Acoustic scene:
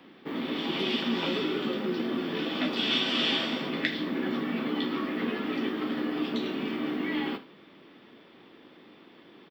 park